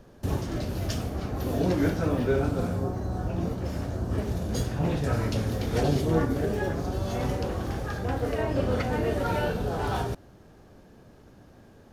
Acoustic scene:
crowded indoor